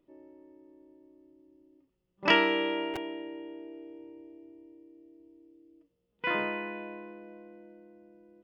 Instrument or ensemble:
electric guitar